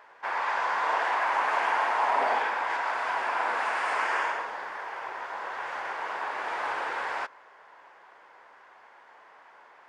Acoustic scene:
street